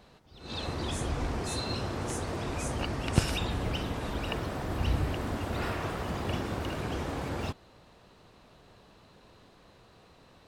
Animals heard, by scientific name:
Yoyetta repetens